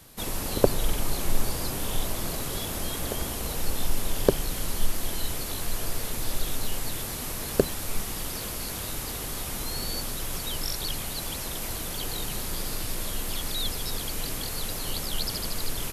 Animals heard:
Eurasian Skylark, Warbling White-eye